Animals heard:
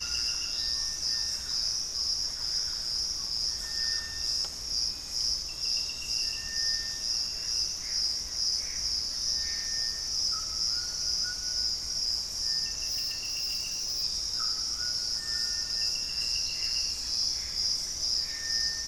Gray Antbird, Little Tinamou, Thrush-like Wren, White-throated Toucan, unidentified bird